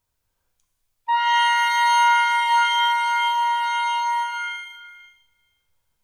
Sax Soprano - A#5
Part of the Good-sounds dataset of monophonic instrumental sounds.
instrument::sax_soprano
note::A#
octave::5
midi note::70
good-sounds-id::5598
neumann-U87, multisample, sax, soprano, single-note, good-sounds, Asharp5